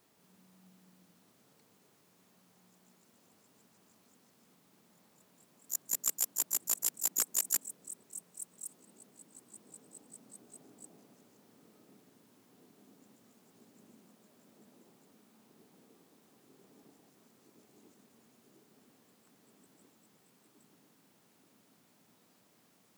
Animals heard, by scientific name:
Pholidoptera aptera